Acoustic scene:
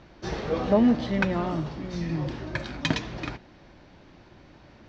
restaurant